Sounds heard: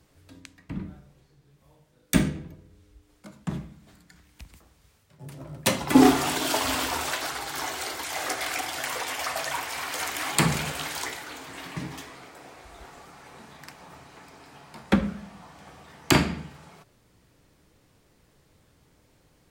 toilet flushing, wardrobe drawer open close